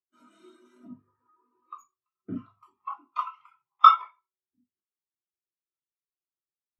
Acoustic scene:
restroom